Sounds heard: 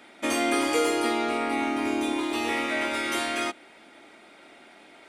harp, musical instrument, music